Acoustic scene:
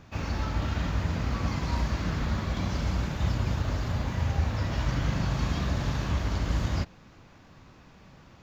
residential area